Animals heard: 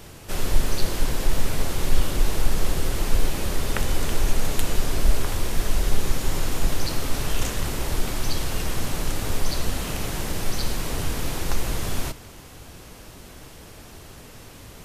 Least Flycatcher